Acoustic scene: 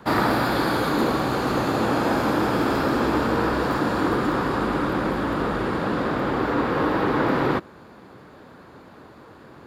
street